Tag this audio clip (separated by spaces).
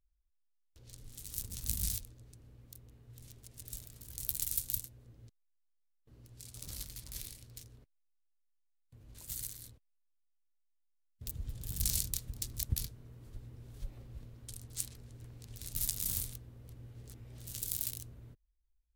Diamonds-in-a-bag Diamonds pouring-diamonds steel